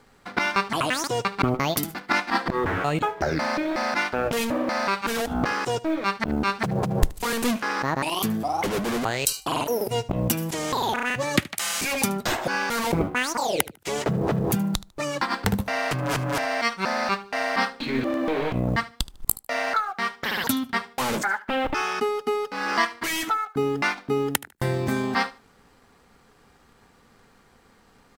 Home Recipe Collider 715
Chopped, levelled and ordered by length to make this mishmash of sound. Would love to hear if you use any of it in a beat!
Much love,